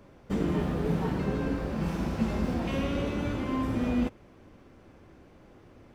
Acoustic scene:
cafe